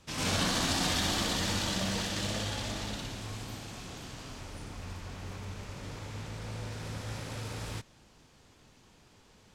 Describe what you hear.
traffic heavy under Brooklyn bridge
heavy, bridge, Brooklyn, traffic, under